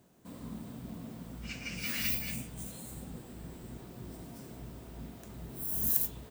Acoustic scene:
park